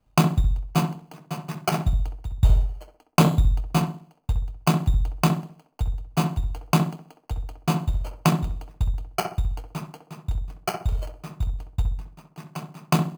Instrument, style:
drum kit, funk